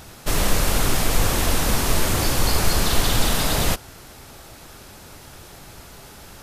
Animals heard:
Northern Waterthrush